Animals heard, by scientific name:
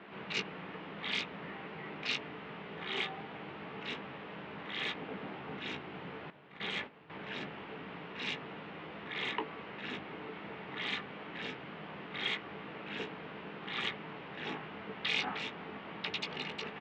Chorthippus brunneus